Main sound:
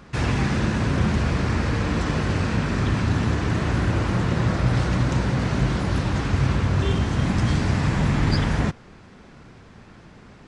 truck